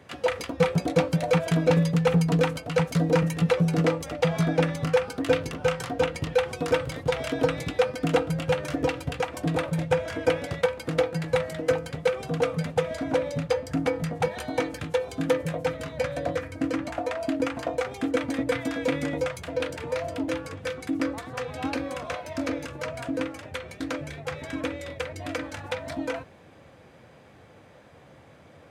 Group of Cuban drummers performing Santeria style drumming surrounded by a lot of listeners from Latin America, drinking Cuban rum, talking and commenting the performance. The recording was made during the Berlin Carnival of Cultures in 2011, Bluecherplatz in the quarter of Kreuzberg. Zoom H4n